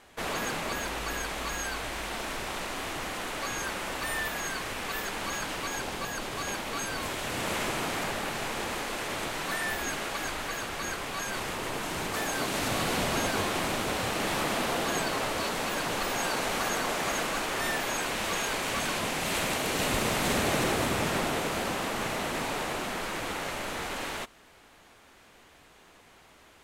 Ocean Waves Loop - Day
Recorded with Zoom H5 at night in Maine, USA. Same as my "Ocean Waves Loop - Night" sound but overdubbed squeaky toy sounds to imitate seagulls in the day.
ocean, field-recording, day, waves, sea, beach